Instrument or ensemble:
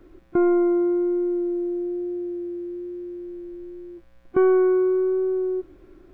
electric guitar